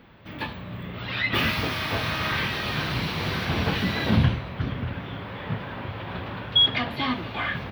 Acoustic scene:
bus